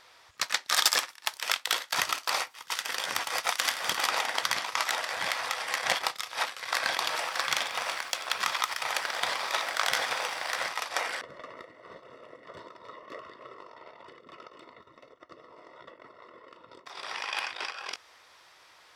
Coffee & Spice Grinder 1
A stereo recording of a hand cranked coffee and spice grinder grinding whole black peppercorns finely. The grinder is made of wood and steel with cast iron, serrated male and female conical grinding surfaces. Zoom H2 front on-board mics.
crushing, grinding, pepper, stereo, mill, xy